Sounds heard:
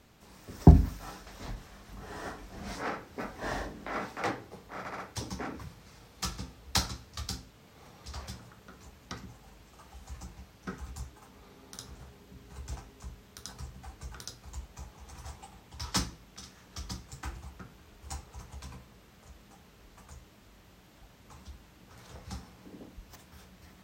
keyboard typing